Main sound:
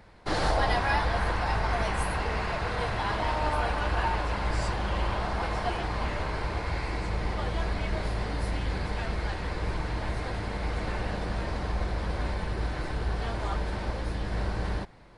speech